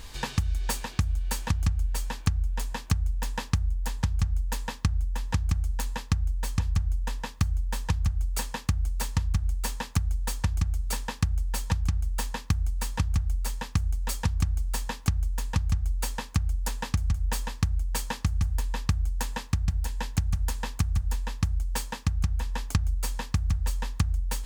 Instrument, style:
drum kit, afrobeat